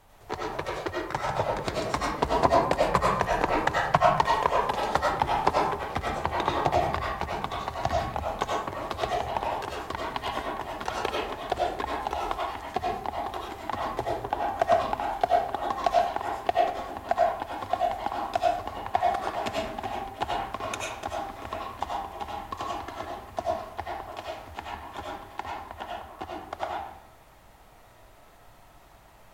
Hevoset ohi, kaviot / Two horses passing by walking on asphalt, hooves clattering
Kaksi hevosta käyden ohi asfaltilla, kavioiden kopsetta.
Paikka/Place: Suomi / Finland / Kitee, Sarvisaari
Aika/Date: 12.07.1982
Clatter, Steps, Tehosteet